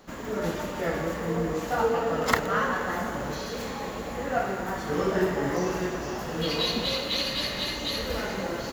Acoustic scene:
subway station